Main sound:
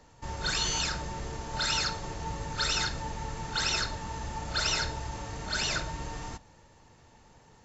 slide rail